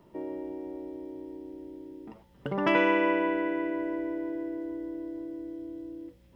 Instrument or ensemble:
electric guitar